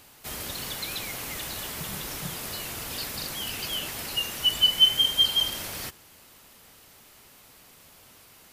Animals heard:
Sulphur-breasted Bushshrike